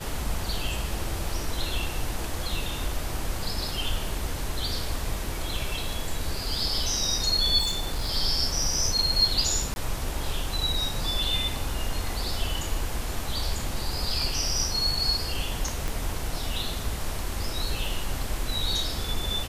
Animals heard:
Black-capped Chickadee, Black-throated Green Warbler, Hermit Thrush, Red-eyed Vireo